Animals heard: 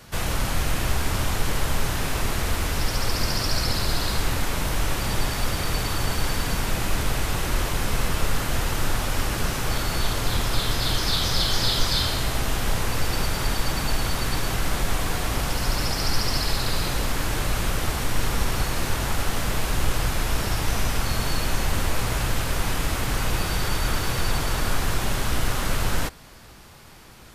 Black-throated Green Warbler, Dark-eyed Junco, Ovenbird, Pine Warbler